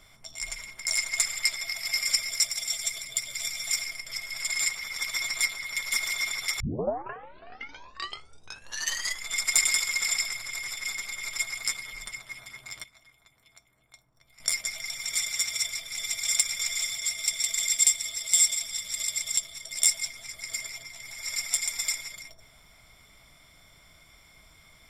A glass marble spun in a small clay pot.